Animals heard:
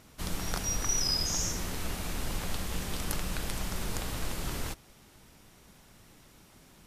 Black-throated Green Warbler